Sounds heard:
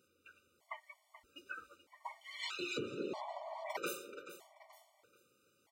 footsteps, wardrobe drawer open close